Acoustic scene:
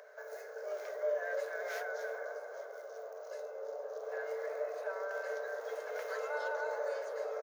car